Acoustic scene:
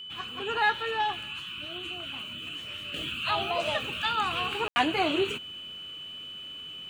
park